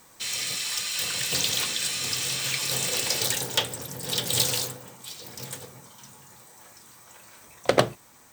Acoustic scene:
kitchen